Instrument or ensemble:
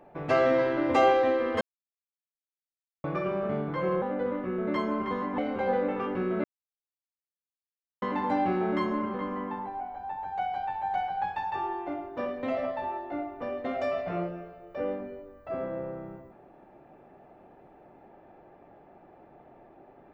solo piano